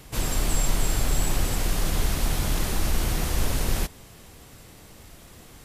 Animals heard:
Golden-crowned Kinglet